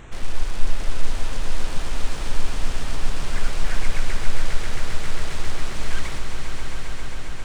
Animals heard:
Band-rumped Storm-Petrel